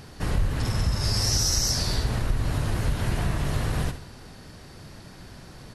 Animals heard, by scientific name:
Magicicada cassini